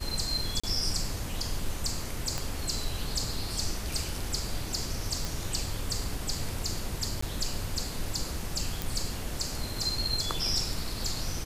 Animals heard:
Black-throated Blue Warbler, Black-throated Green Warbler, Eastern Chipmunk